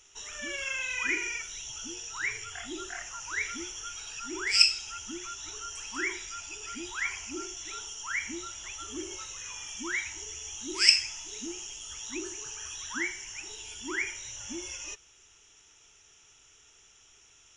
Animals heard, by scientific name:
Dendropsophus minutus, Leptodactylus fuscus, Leptodactylus labyrinthicus, Physalaemus albonotatus, Physalaemus nattereri